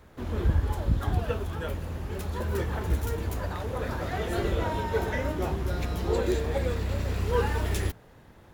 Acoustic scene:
restaurant